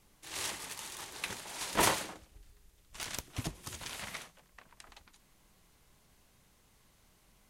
Rummaging through paper
rumble, rummage, clatter